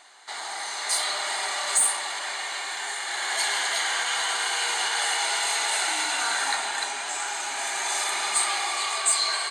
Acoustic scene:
subway